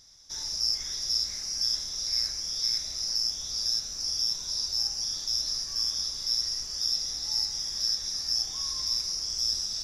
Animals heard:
Black-faced Antthrush, Gray Antbird, Screaming Piha, Wing-barred Piprites, unidentified bird